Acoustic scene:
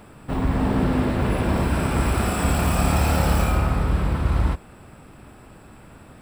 street